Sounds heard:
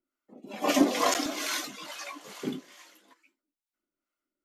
toilet flushing